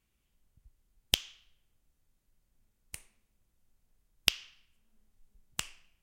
Fingersnaps and claps recorded in a medium room with a bit of reverb. Recorded with Pocketrack cx
sound, reverb, clap, finger, snap, fingersnap, hands, snapping